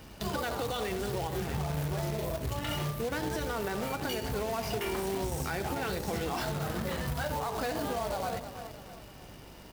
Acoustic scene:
crowded indoor